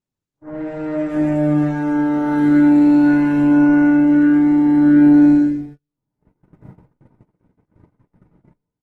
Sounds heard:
bowed string instrument, musical instrument, music